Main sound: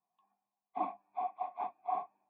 sniff